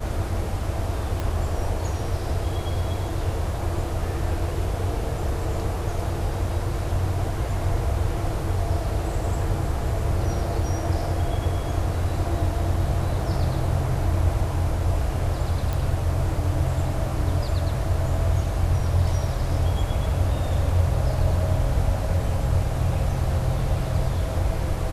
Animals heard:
American Goldfinch, Song Sparrow